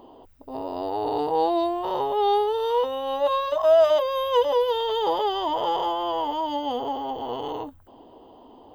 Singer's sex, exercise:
female, scales